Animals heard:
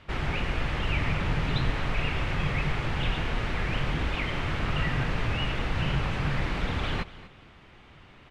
American Robin